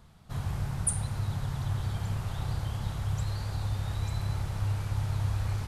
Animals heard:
Eastern Wood-Pewee, Ovenbird, Warbling Vireo